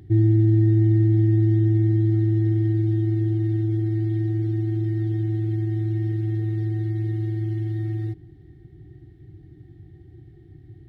Dist sng A 5th str
A (5th) string.
guitar, single-notes, guitar-notes, distorted, distorted-guitar, strings, distortion, single